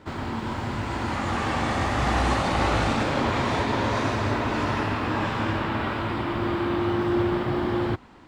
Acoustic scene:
residential area